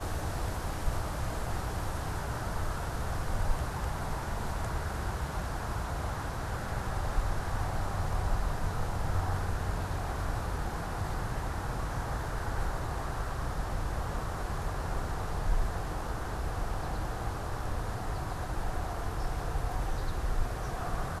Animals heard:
American Goldfinch